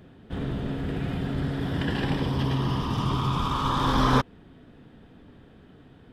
snowmobile pass by quick semidistant